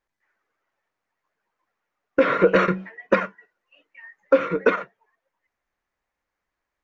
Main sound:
cough